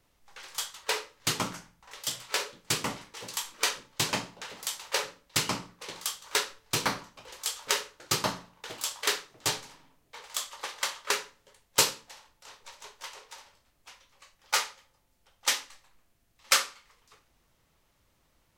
NERF GUN SHOOTING
Nerf N-Strike Maverick REV-6 getting charged and shot.
Recorded with Zoom H2. Edited with Audacity.